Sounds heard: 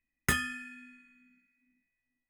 hammer, tools